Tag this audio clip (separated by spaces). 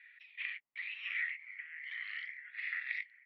indiedev creature sfx